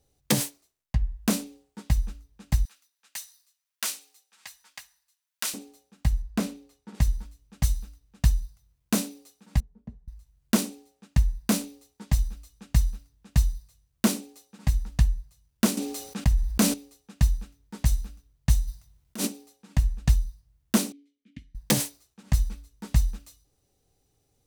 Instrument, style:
drum kit, hiphop